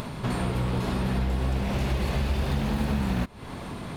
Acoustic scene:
street